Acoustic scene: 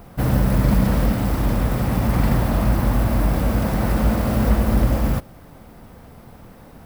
street